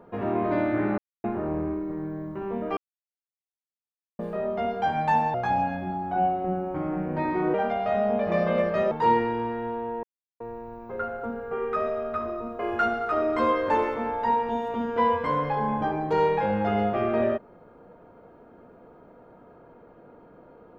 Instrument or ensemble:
solo piano